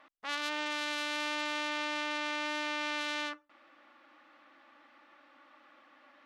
overall quality of single note - trumpet - D4
Part of the Good-sounds dataset of monophonic instrumental sounds.
instrument::trumpet
note::D
octave::4
midi note::50
tuning reference::440
good-sounds-id::1098
dynamic_level::f
multisample, good-sounds, neumann-U87, trumpet